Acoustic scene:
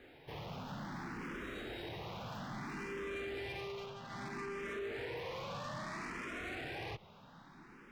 subway station